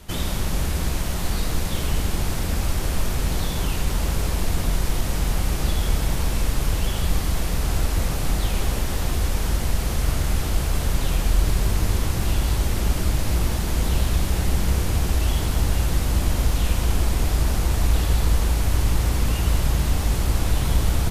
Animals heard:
Blue-headed Vireo